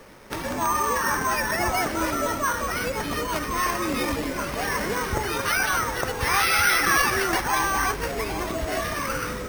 201108 1433 FR Playground
Sitting near a playground on Sunday afternoon. (binaural, please use headset for 3D effect)
I made this recording while sitting on a bench, in a public garden, near à playground located in a suburb of Paris (France), during a surprisingly warm Sunday afternoon of November.
In theory, it should be lockdown in France, because of this covide-19 pandemic. But as you can hear, many kids were playing around...
At the beginning of the files, some boys are playing just on the left, with a radio-controlled car. A few meters on the right, two mothers are talking. Then, their children come to them to eat snakes. And in the background, many other kids are playing, running, cycling.
Recorded in November 2020 with an Olympus LS-P4 and Ohrwurm 3D binaural microphones.
Fade in/out and high pass filter at 60Hz -6dB/oct applied in Audacity.
France, binaural, kindergarten, play, voices, kids, running, scream, playground, screaming, games, shout, Sunday, afternoon, playing, field-recording, public-garden, ambience